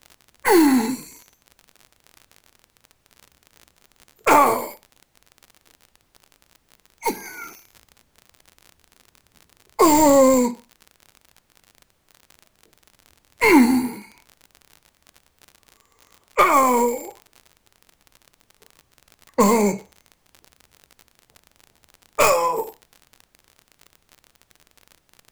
Man dies diffrent sound.